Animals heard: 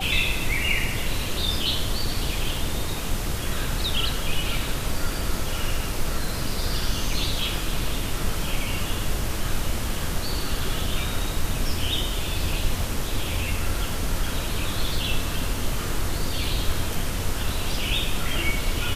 American Crow, Black-throated Blue Warbler, Eastern Wood pewee, Red-eyed Vireo, Rose-breasted Grosbeak